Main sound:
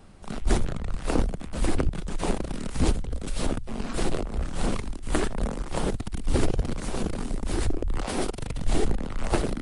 footsteps